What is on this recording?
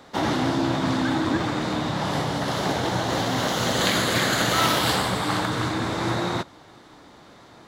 some relaxing fountain sounds
Fountain, water, outside